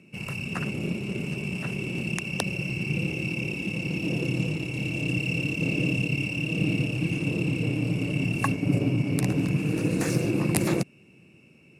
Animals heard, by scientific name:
Oecanthus californicus